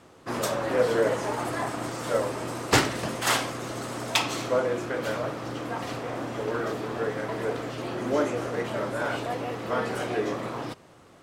general ambience from bar
This is a recording of general ambience at the Folsom St. Coffee Co. in Boulder, Colorado. It includes the room tone, patrons conversing to each other, and the sounds of university students doing their homework.
ambience, coffee, shop, talking, wild